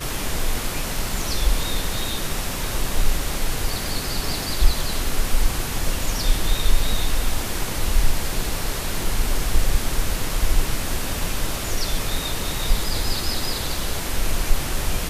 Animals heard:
Mountain Chickadee, Yellow-rumped Warbler